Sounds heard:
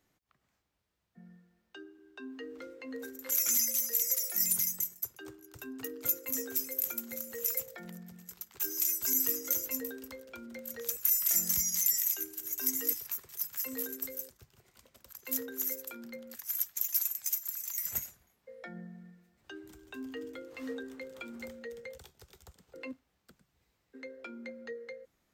keyboard typing, keychain, phone ringing